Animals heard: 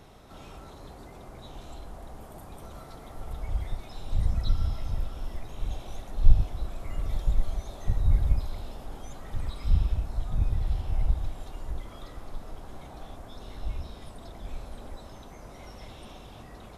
Red-winged Blackbird, unidentified bird